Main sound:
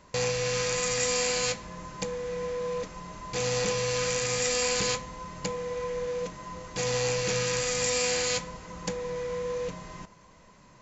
slide rail